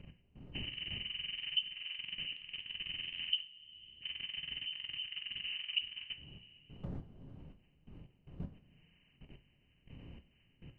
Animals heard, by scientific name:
Yersinella raymondii